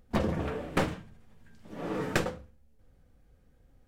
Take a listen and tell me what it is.
Moving something heavy by hand. Recorded with Edirol R-1 & Sennheiser ME66.
bassy, heavy, push, pushing, pulling, squeaks, pulled, pushed, motion, movement, pull, load, squeaky, moving, loaded